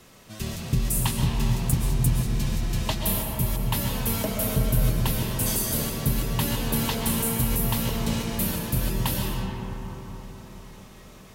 Lost Moon's -=- A Variables Variable
2013, 8bit, blix, chip, cosmic, laboratory-toy-toons, nintendo-sounding